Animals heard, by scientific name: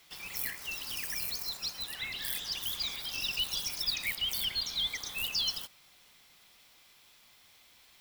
Chorthippus brunneus